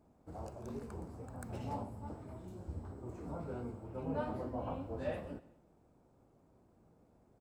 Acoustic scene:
crowded indoor